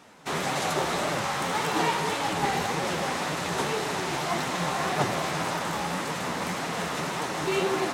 Hanover Lane Rain
Ambience of Dublin City Centre during a heavy rain shower. Walla of 'locals' coming from nearby tunnel. Jeep and trailer arrive halfway through.
Recorded with Rode NT-4 and Marantz PMD-661. Processed in Izotope RX.
Cars, Chatter, Dublin, Local, Noise, Rain, Rumble, Sounds, Walla, Weather